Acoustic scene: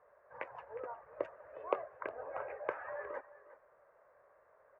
residential area